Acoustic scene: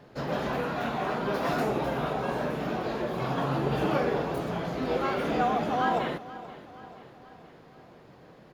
restaurant